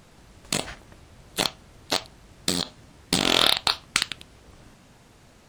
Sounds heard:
fart